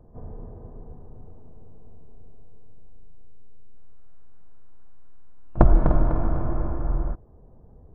High Tension Two Beats
A percussive sound effect created using a Samson USB Studio microphone, an empty cardboard wrapping paper roll, and Mixcraft 5.
fx, horror, Loop, loud, Percussion, sound-effect